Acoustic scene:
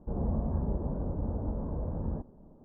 residential area